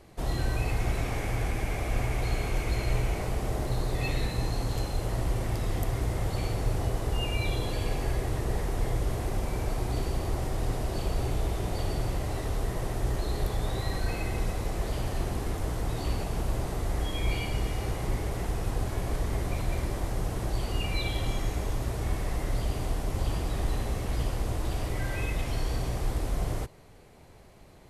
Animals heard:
American Robin, Eastern Wood-Pewee, Red-bellied Woodpecker, Wood Thrush